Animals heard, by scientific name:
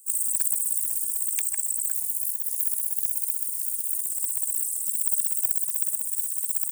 Tettigonia viridissima